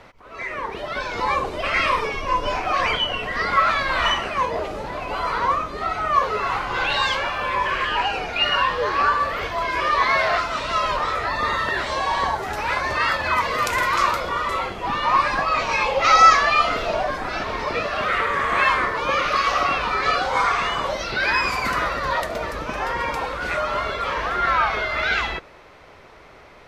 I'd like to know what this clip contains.
Children's Playground
playing, screaming, kid, kids, school-yard, playground, child, kindergarten, play, shouting, children